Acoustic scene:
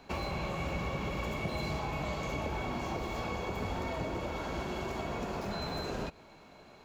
subway station